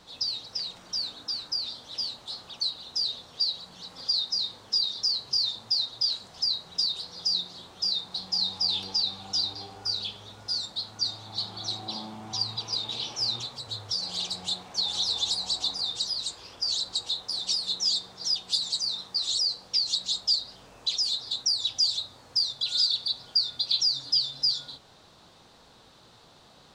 This was recorded on a small sony dictation recorder called the ICD-UX560F with it's built-in mic. The scene used was the "The Auto Rec" with the mic Sensitivity at medium.
The original recording was separated into two parts. Hopefully this will be use.